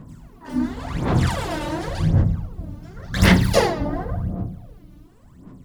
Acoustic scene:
elevator